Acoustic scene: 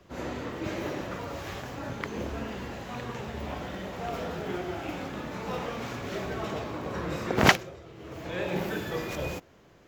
crowded indoor